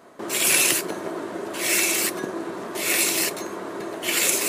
schillen winterpeen
Peeling a carrot on a synthetic cutting board. Recorded with an iPhone 6.
carrot, kitchen